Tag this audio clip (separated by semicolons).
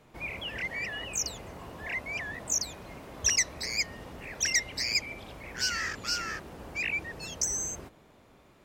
atmosphere; birds; spring